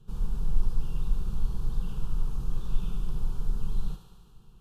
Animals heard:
Red-eyed Vireo